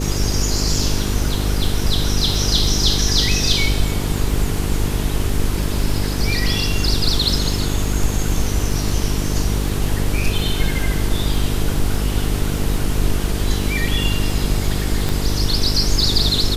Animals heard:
Black-and-white Warbler, Chestnut-sided Warbler, Ovenbird, Red-eyed Vireo, Wood Thrush